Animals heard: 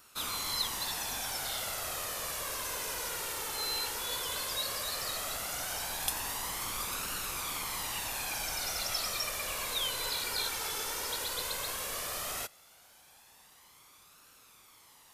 Green-tailed Towhee, MacGillivray's Warbler, Mountain Chickadee, Mountain Quail, Northern Flicker